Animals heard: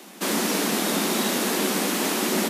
Mountain Chickadee